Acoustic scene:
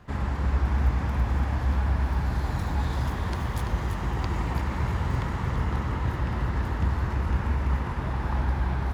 street